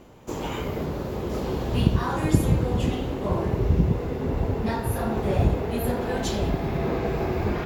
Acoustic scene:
subway station